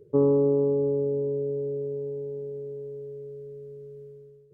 C S P-Bass pick C#3
One in a collection of notes from my old Fender P-Bass. These are played with a pick, the strings are old, the bass is all funny and there is some buzzing and whatever else including the fact that I tried to re-wire it and while it works somehow the volume and tone knobs don't. Anyway this is a crappy Fender P-Bass of unknown origins through an equally crappy MP105 pre-amp directly into an Apogee Duet. Recorded and edited with Reason. The filename will tell you what note each one is.
pick, multi-sample, bass, fender, old, notes, precision